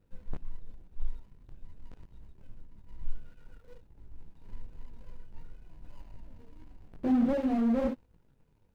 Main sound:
mosquito